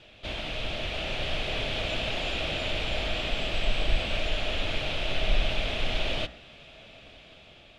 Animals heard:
Golden-crowned Kinglet